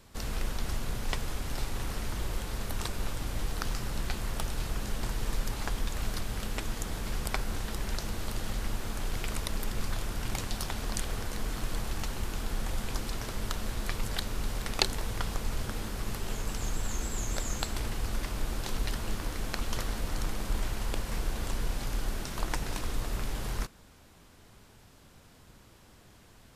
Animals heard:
Black-and-white Warbler